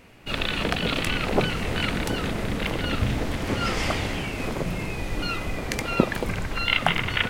I made this to have some old-time ocean-going ambiance. Included are:
38956__acclivity__UrbanHerringGulls
67277__acclivity__TsunamiBeach
39900__aesqe__sea_water_churning_near_boat_01
39901__aesqe__sea_water_passing_through_pier_hole_01
90734__ascensionseries__ocean24_bit
84111__Benboncan__Wind_On_Door_Short
80079__Benboncan__Cotton_Flapping
77699__Benboncan__Two_Bells_Ship_Time
87280__Timbre__Creaking_1
(There is a second file, "on a wooden ship at sea 02" which emphasizes ocean sounds more.)